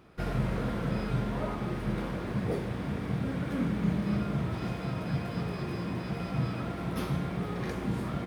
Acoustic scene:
cafe